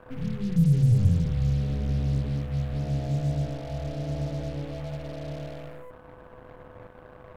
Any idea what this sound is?
wierd-wooo-sound
This could work as a game sound for a raygun powering up, or repeated as a siren. I think it originally started as a drum beat, but I really played around a lot with it before this came out in Audacity.
machine, powerup, woo